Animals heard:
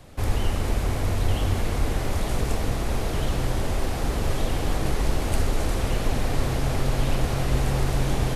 Red-eyed Vireo